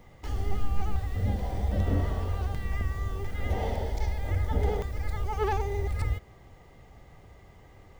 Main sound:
mosquito